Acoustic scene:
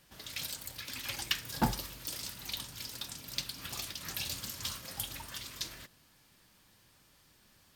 kitchen